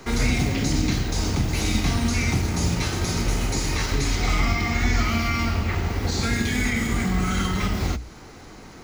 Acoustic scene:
cafe